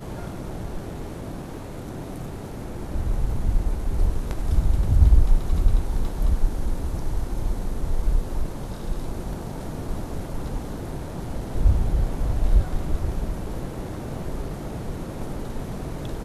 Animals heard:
Canada Goose